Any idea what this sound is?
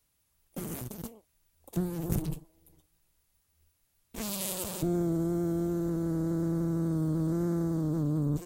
House Fly
A fly happened to be in my office, so we had a little recording session.
bug-sound, buzz, buzzing, fly, house-fly, insect